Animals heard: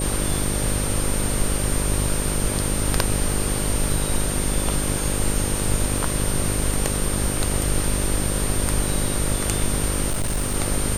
Black-capped Chickadee, Blackburnian Warbler